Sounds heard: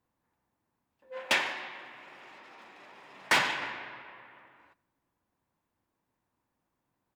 sliding door, door, domestic sounds and home sounds